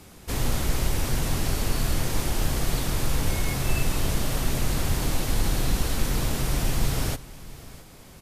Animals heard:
Black-throated Green Warbler, Hermit Thrush, Ovenbird